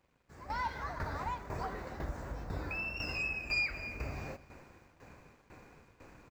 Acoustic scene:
park